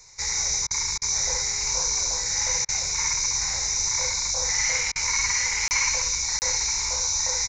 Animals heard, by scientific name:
Boana albopunctata, Boana lundii, Physalaemus cuvieri